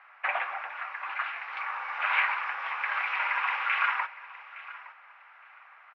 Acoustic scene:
kitchen